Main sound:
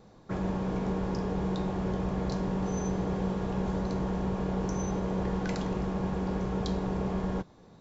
pump